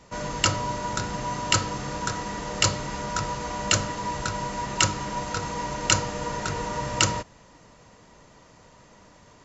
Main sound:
valve